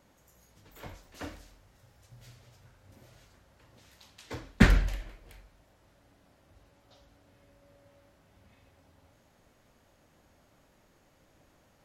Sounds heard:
door open close, keychain